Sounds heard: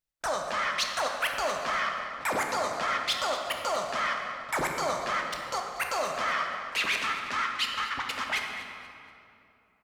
scratching (performance technique), musical instrument, music